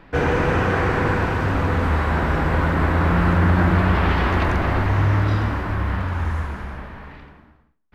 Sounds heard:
train, rail transport, vehicle